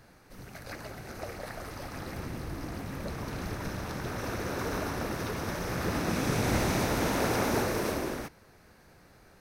Ocean waves at Point Reyes. Edited as a loop. Using a Sony MZ-RH1 Minidisc recorder with unmodified Panasonic WM-61 electret condenser microphone capsules.
oceanwaves-9&10 are from different parts of the same recording and edited to be combined and looped.
ocean, sea, slosh, waves, splash, close, stereo, Point-Reyes, beach, water, loop, wet, field-recording, seashore